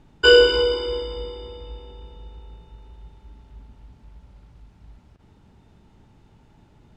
srhoenhut mfp B
A single note played on a Srhoenhut My First Piano. The sample name will let you know the note being played. Recorded with a Sennheiser 8060 into a modified Marantz PMD661.
children, funny, my-first-piano, note, one-shot, piano, sample, srhoenhut, toy